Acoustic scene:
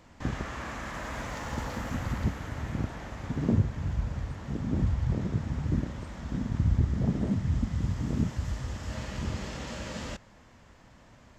street